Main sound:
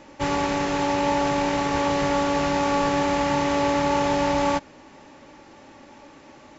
fan